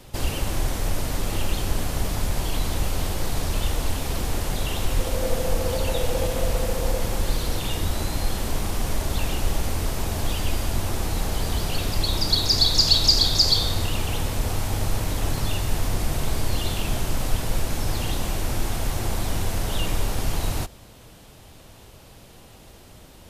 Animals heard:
Eastern Wood pewee, Ovenbird, Red-eyed Vireo